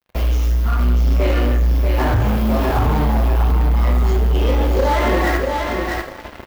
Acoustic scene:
crowded indoor